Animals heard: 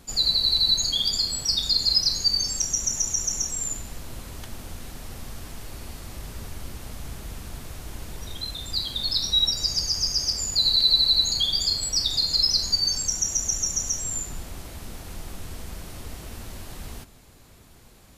Winter Wren